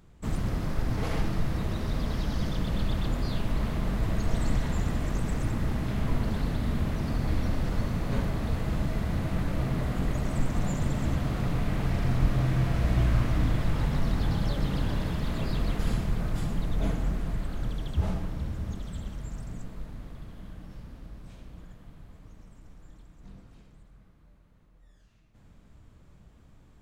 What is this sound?
date: 2010, 03th Jun.
time: 03:00 PM
place: via Rockfeller (Sassari, Italy)
description: Soundscape recorded during "Terra Fertile" electroacoustic italian festival at our B&B; in the outskirt.